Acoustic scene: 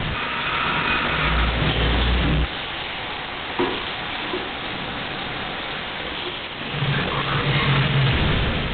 restroom